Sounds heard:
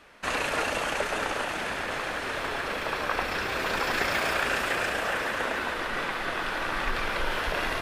traffic noise and roadway noise, motor vehicle (road), vehicle